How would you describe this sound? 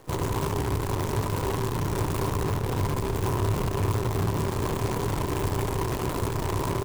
Rainy Toronto
This is just recorded from my window, during a short rainstorm on June 2nd 2020.
toronto, traffic, city, horns, rain, street, cars, storm